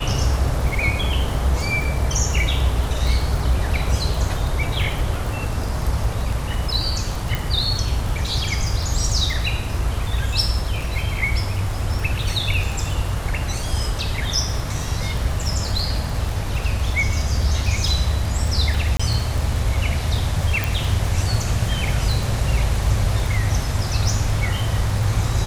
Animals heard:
Chestnut-sided Warbler, Gray Catbird